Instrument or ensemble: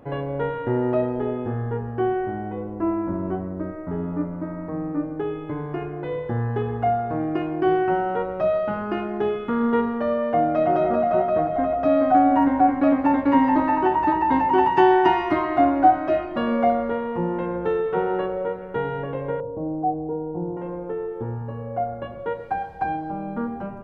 solo piano